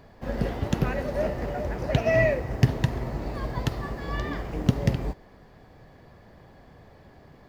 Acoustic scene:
park